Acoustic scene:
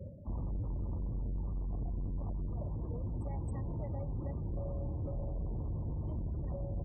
car